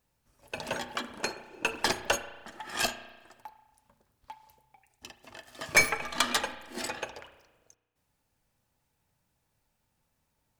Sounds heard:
dishes and pots and pans, domestic sounds and home sounds